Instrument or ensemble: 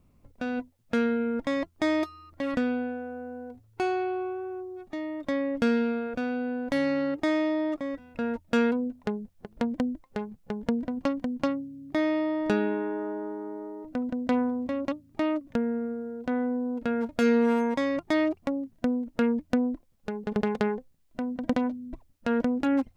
acoustic guitar